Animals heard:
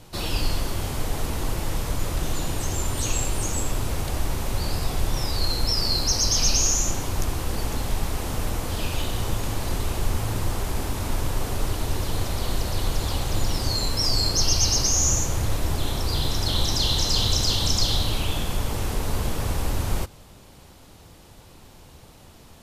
Black-throated Blue Warbler, Blackburnian Warbler, Eastern Wood pewee, Ovenbird, Red-eyed Vireo